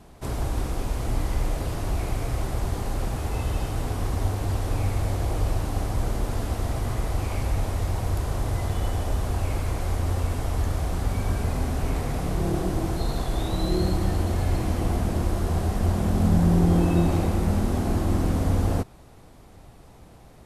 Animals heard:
Eastern Wood-Pewee, Wood Thrush